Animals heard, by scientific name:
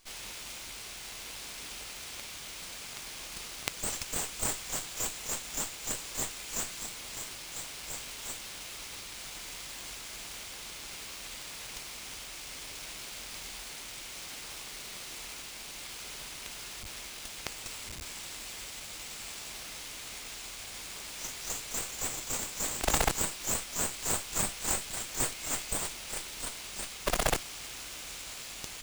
Pachytrachis gracilis